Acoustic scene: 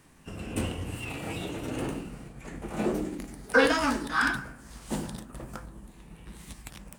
elevator